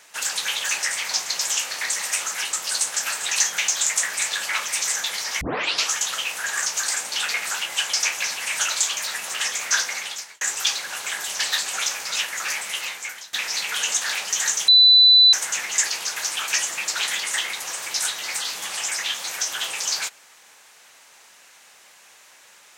Rain Gutter 01
This are noises of a rain gutter during a rainfall. As this was recorded on my balkony there are strong reflections of the adjacent brick walls.
ambient, field-recording, gutter, rain, rain-gutter, ripple, weather